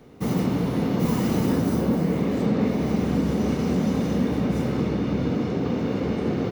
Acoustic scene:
subway